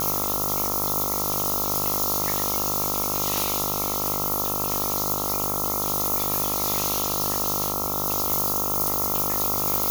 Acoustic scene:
restroom